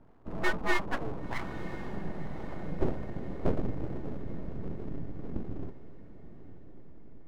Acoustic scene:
bus